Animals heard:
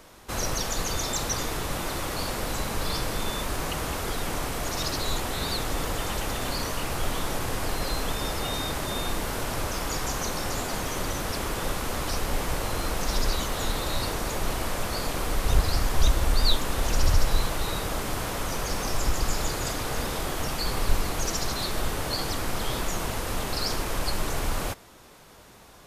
Dusky Flycatcher, Mountain Chickadee, Wilson's Warbler